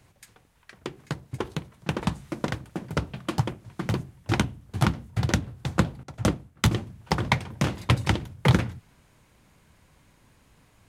Ecole Olivier Métra, Paris. Field recordings made within the school grounds.